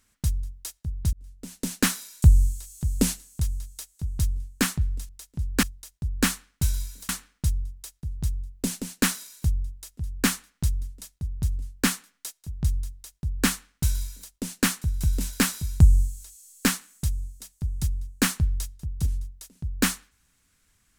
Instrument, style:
drum kit, hiphop